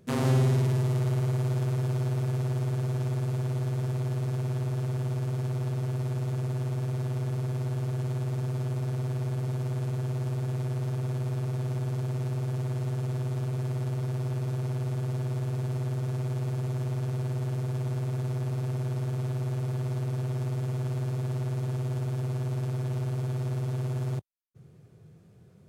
Space craft or ufo sound, could be used for game sounds.